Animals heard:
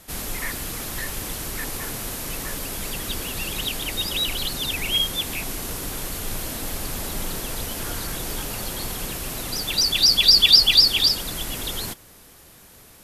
Erckel's Francolin, Hawaii Amakihi, House Finch